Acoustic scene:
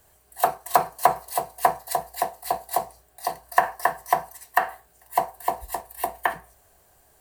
kitchen